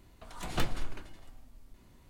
Oven Door open 2 inches
opening an oven